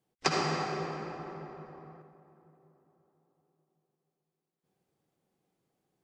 16582 tedthetrumpet kettleswitch1 (remix2)
I took ted the trumpets switch and added an echo to make it sound like a fluorescent light turning off in a warehouse.
lowered the pitch a bit on this one
switch, echo